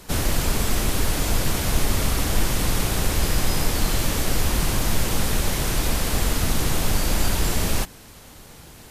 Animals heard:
Black-throated Green Warbler